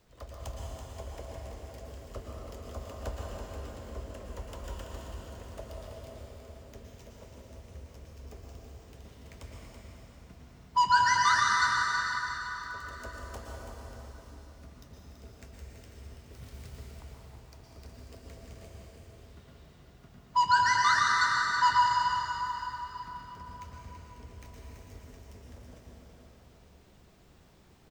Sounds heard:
keyboard typing, phone ringing